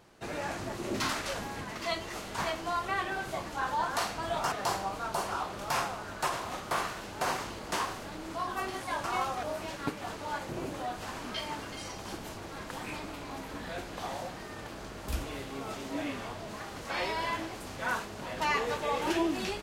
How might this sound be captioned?
Thailand Bangkok, Chinatown alley busy voices wok cooking metal carts pushed by
field-recording, cooking, Chinatown, busy, alley, Thailand, Bangkok